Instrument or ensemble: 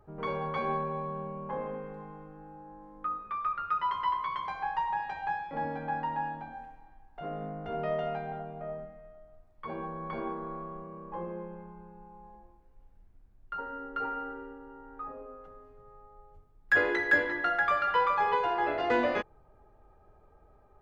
solo piano